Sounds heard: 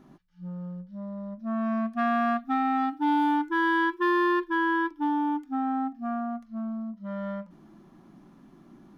wind instrument and woodwind instrument, musical instrument, music